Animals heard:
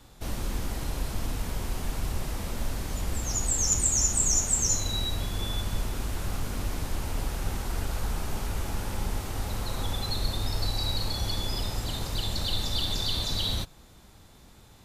Black-and-white Warbler, Black-capped Chickadee, Ovenbird, Winter Wren